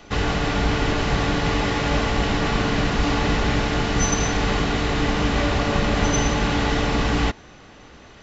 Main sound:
fan